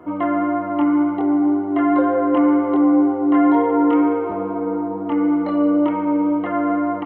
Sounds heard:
piano, keyboard (musical), musical instrument, music